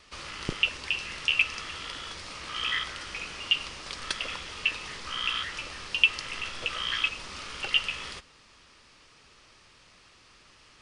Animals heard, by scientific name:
Scinax perereca, Sphaenorhynchus surdus